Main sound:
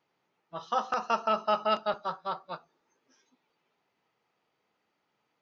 laughter